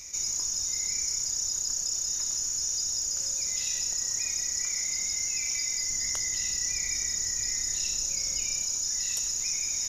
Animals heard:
Gray-fronted Dove, Hauxwell's Thrush, Rufous-fronted Antthrush